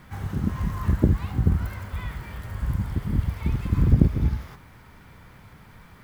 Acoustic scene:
residential area